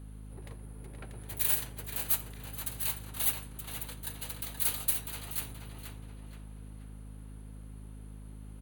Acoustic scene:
kitchen